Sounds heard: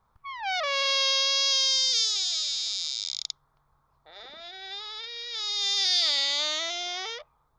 squeak, door, domestic sounds and home sounds